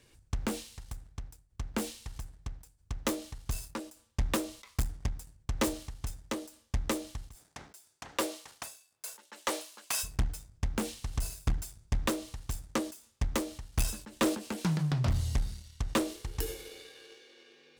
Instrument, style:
drum kit, rock